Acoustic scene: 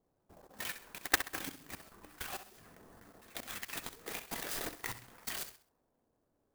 kitchen